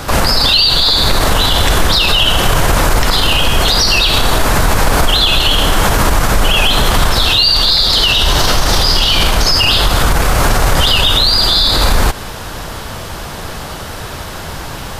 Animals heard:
Eastern Phoebe, Ovenbird, Red-eyed Vireo